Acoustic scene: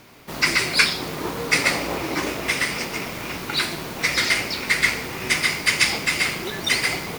park